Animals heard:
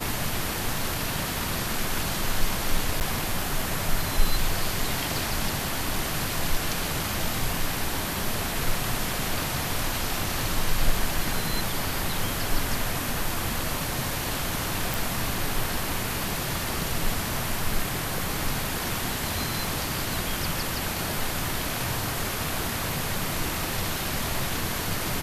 White-crowned Sparrow